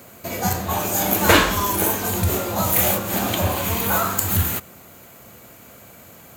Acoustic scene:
restaurant